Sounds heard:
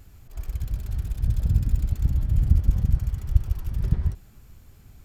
bicycle, vehicle